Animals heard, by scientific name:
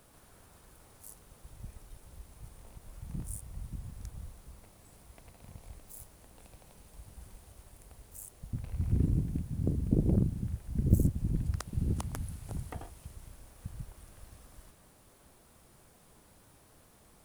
Chorthippus brunneus